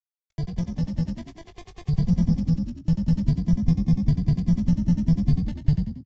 8-Bit Boss appearance
This is my new 8-Bit-Boss-appearance Sound. It can be used
to clarify a boss appearance.
This Sound was made with FamiTracker.
8-bit, boss, c64, chiptune, game, nintendo, retro, sega, video